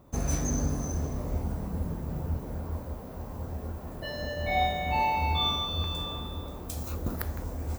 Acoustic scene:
elevator